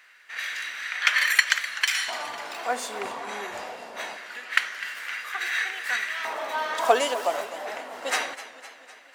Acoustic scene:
restaurant